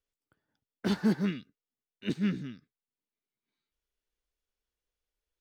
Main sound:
throat clearing